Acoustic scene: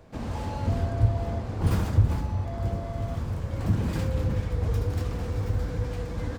bus